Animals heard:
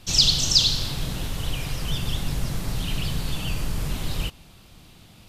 Chestnut-sided Warbler, Eastern Wood pewee, Ovenbird, Red-eyed Vireo